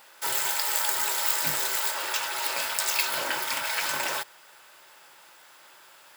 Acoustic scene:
restroom